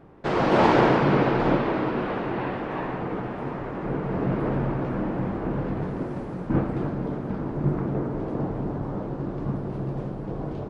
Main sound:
thunder